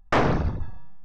Techno/industrial drum sample, created with psindustrializer (physical modeling drum synth) in 2003.
drum, industrial, metal, percussion, synthetic